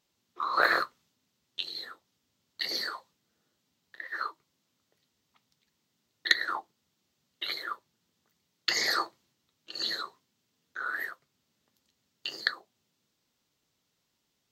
A series of humorous licking sounds.
cartoon, licking, lips, mouth